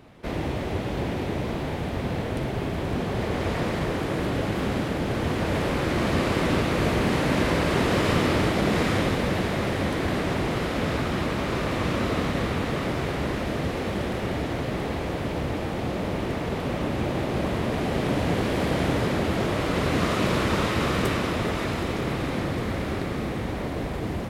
Location Windy Forest
some wind i recorded in a local woods. the trees were bare.